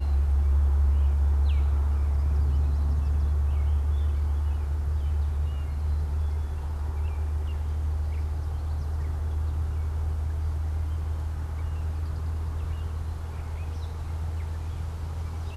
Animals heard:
Baltimore Oriole, Gray Catbird